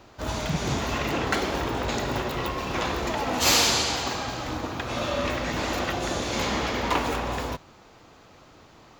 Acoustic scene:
crowded indoor